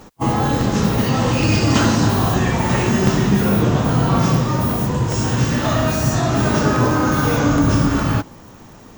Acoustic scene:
cafe